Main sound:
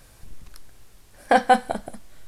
laughter